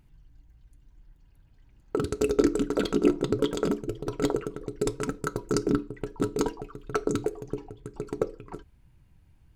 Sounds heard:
trickle and dribble, car passing by, sink (filling or washing), gurgling, pour, liquid, car, motor vehicle (road), vehicle, domestic sounds and home sounds, water